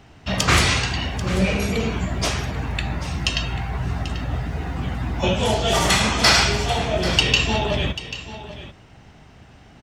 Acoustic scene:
restaurant